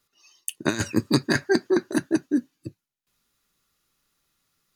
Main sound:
laughter